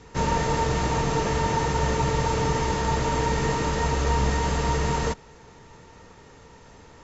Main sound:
fan